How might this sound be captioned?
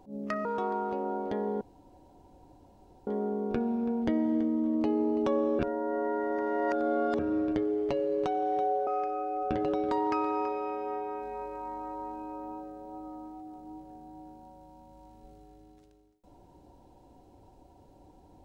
guitar.clean.harmonics.01
natural harmonics played with Ibanez electric guitar, processed through Korg AX30G multieffect